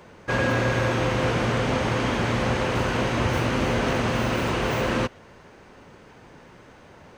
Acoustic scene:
subway station